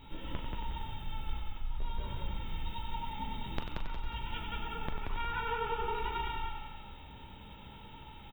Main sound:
mosquito